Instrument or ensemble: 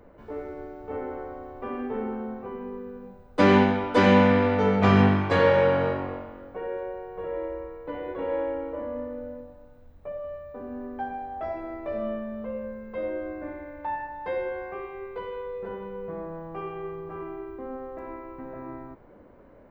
solo piano